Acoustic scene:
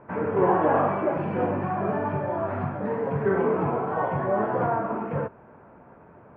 crowded indoor